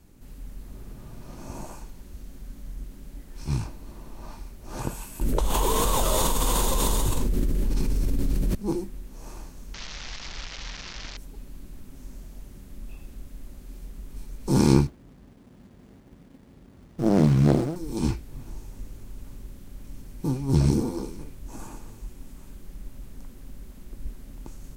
Snoring , snoring with stuffy nose
Snoring Sound Effect with stuffy nose.
You are welcome to use this sound effect.
You can check out more of my sound effects by